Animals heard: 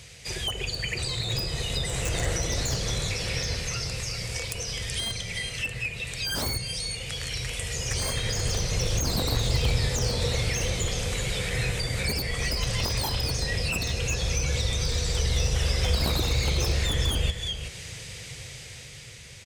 Apapane, Hawaii Akepa, Iiwi, Warbling White-eye